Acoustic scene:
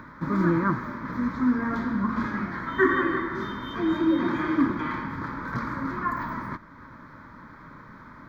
subway station